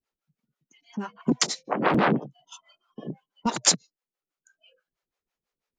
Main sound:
sneeze